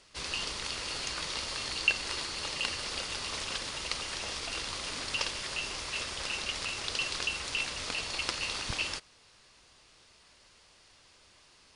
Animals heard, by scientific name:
Sphaenorhynchus surdus